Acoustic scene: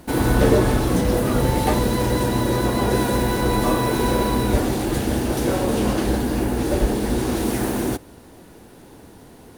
cafe